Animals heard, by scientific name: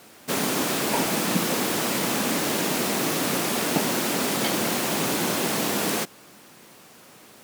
Chorthippus mollis